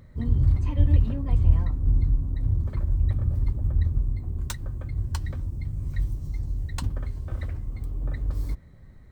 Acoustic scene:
car